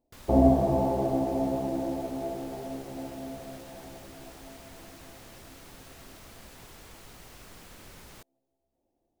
BIG-REVERB-WARHORN
I edited a really simple sound of a horn, and added pitch FX and reverb. Here comes the cavalry!
video-game, yell, war-horn, trombone, battle, warcry, call, champion, horn, warhorn, ambience, war